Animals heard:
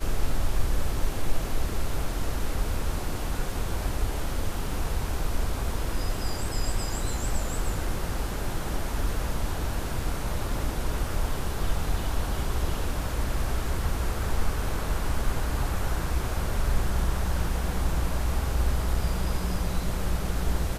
Black-and-white Warbler, Black-throated Green Warbler